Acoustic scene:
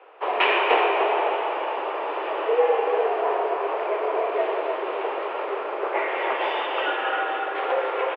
subway station